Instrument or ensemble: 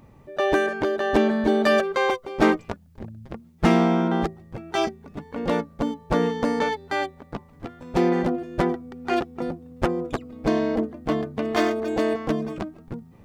acoustic guitar